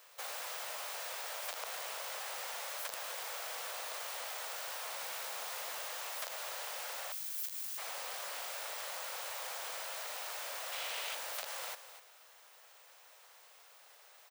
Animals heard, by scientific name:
Poecilimon macedonicus